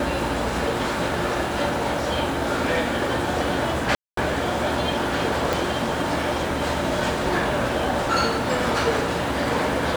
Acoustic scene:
restaurant